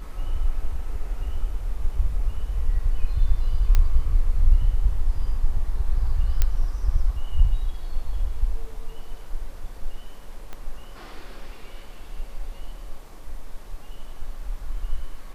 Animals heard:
Hermit Thrush, Northern Parula, Red-winged Blackbird